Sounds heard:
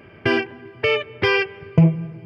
electric guitar, guitar, plucked string instrument, musical instrument, music